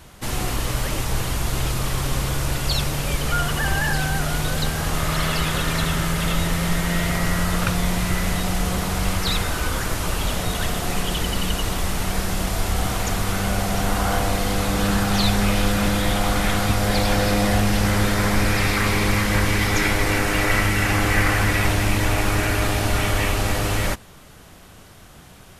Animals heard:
Brubru